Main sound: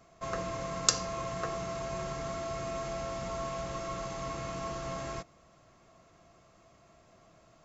valve